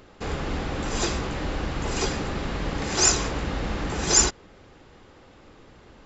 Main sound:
slide rail